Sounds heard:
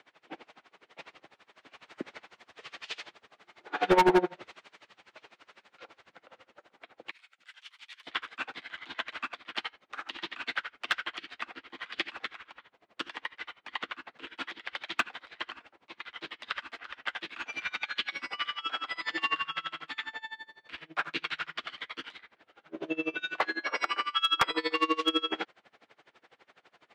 footsteps, keyboard typing, phone ringing